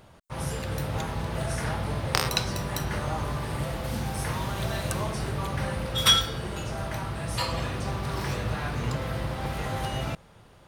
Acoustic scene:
restaurant